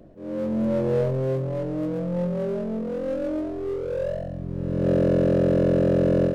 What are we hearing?
Retro Random Sound 05
Futuristic engine starting up.
Thank you for the effort.
cool, computer, sample, original, retro, 8bit, school, sound, effect, tune, game, old